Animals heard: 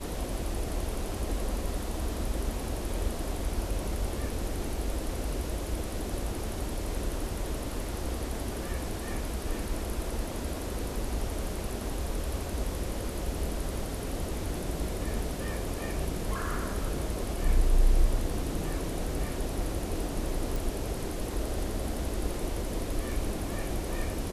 Red-bellied Woodpecker, White-breasted Nuthatch